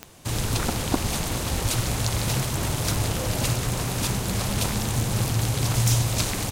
if you listen closely to the recording you will hear a small snow storm start and stop.
enjoy.
recorded with a sony pcm dictaphone
nature, winter, cold, field-recording, weather, snow